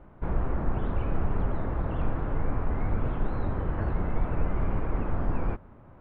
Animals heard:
Black-throated Green Warbler, Blue-headed Vireo, Eastern Wood pewee, Red-eyed Vireo, Tufted Titmouse